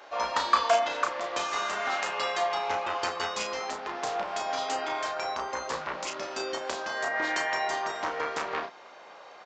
BCO - City view from Torni
Drifting ambient pads with melodic synths and driving bass.
bass, synthpop, melodic, electronic, synthwave, synth, idm, drums, electronica